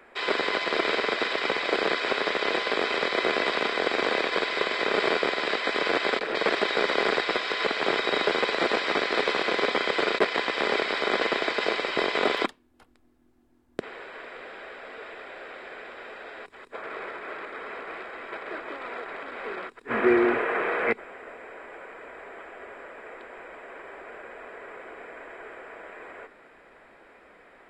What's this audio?
I recorded a radio that was on no particular station hence the static :)